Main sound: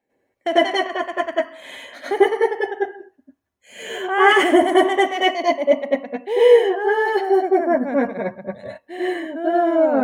laughter